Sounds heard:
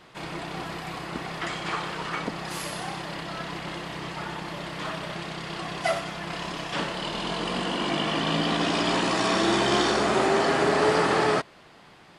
motor vehicle (road), vehicle